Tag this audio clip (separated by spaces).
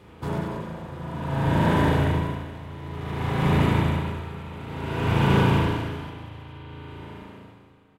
ambient artificial blast drone game long noise rocket space